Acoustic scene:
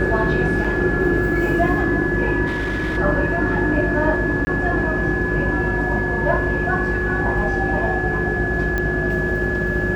subway